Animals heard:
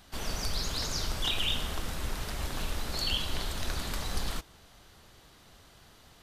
Chestnut-sided Warbler, Ovenbird, Red-eyed Vireo